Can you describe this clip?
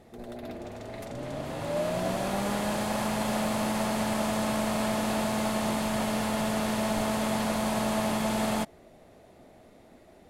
Stove Overhead Fan (High)
Stove overhead fan on high
fan, high, kitchen, overhead